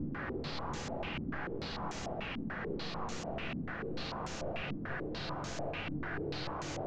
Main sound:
valve